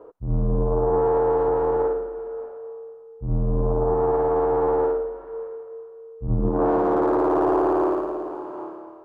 cyberpunk drones
Absolute dread and agony in audio form produced with vcv rack.
part of a series of concept track series called "bad sector"
ambience, ambient, anxious, atmosphere, background, cinematic, creepy, cyberpunk, dark, dread, drone, drones, film, futuristic, game, gritty, horror, music, noise, pulsating, sci-fi, sinister, soundscape, suspense, synth, terrifying, terror, thrill